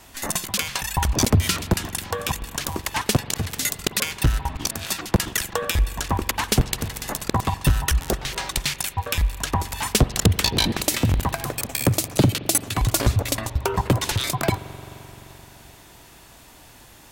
An old sample created with a tool I developed with Max/MSP called "Smooth Otter"
digital, grains, granular, noisy